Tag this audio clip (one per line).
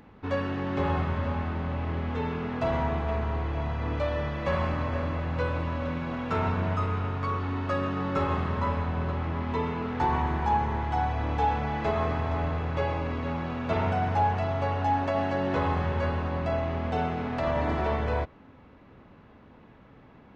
remix
sad